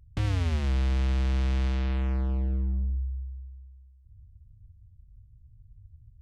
Jungle Bass Hit C1
Jungle Bass [Instrument]
Bass, Instrument, Jungle